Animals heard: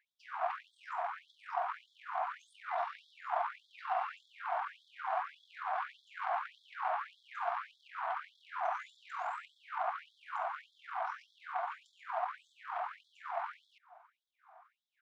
European Starling, Northern Cardinal, Red-winged Blackbird